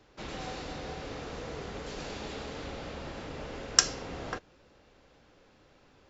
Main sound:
valve